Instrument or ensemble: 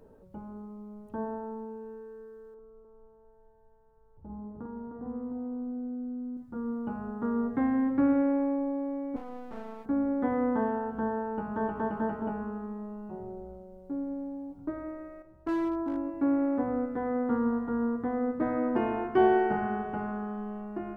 solo piano